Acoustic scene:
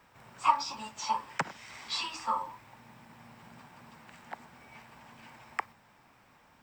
elevator